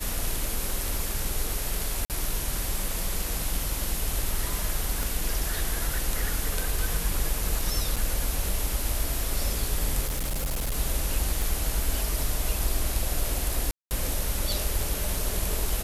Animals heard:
Erckel's Francolin, Hawaii Amakihi